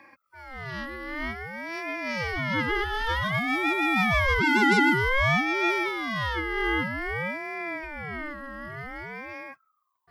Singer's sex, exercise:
female, scales